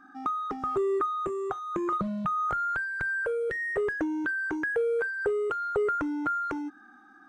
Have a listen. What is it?
Nord Lead 2 - 2nd Dump
backdrop, bass, bleep, electro, glitch, melody, resonant, rythm, soundscape